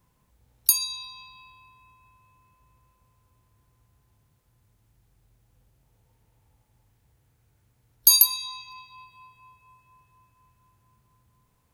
Bell ringing
A small bell being rung. Unfortunately I had very little time with this object so I only managed to record 2 acceptable rings. Hopefully they're of use to someone anyway.